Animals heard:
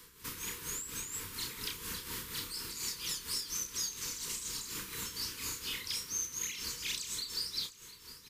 African Gray Flycatcher, Red-cheeked Cordonbleu, Red-faced Crombec